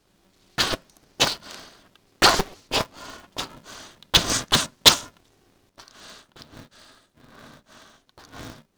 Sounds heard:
human voice, cough, respiratory sounds